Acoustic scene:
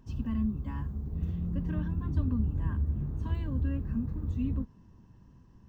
car